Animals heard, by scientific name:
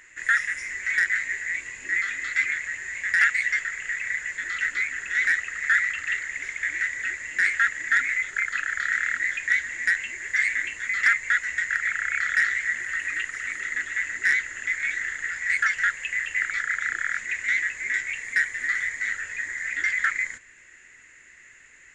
Boana bischoffi, Leptodactylus latrans, Sphaenorhynchus surdus